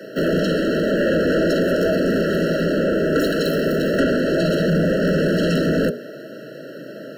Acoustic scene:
residential area